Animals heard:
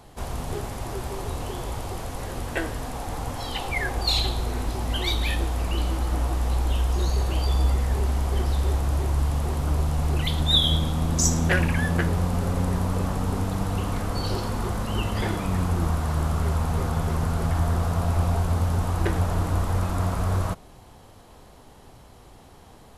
Gray Catbird